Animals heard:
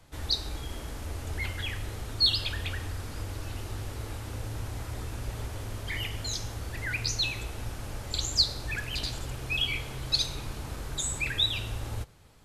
Gray Catbird